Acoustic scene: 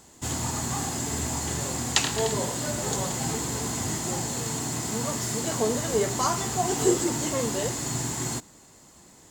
cafe